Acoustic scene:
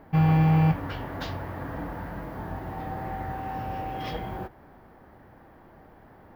street